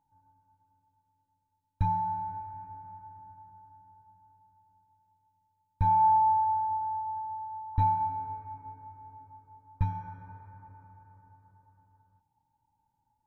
The faint sound of church bells in the distance.